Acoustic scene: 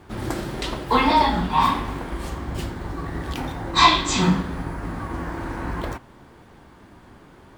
elevator